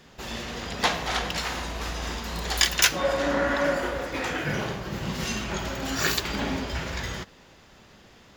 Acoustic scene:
restaurant